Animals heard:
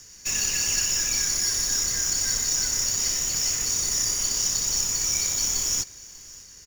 Buff-breasted Wren, Buff-throated Woodcreeper, Goeldi's Antbird, Spot-winged Antshrike, Striped Woodcreeper